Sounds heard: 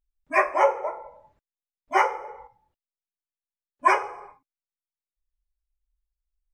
dog, domestic animals and pets, animal